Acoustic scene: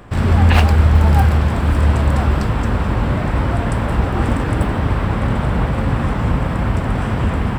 residential area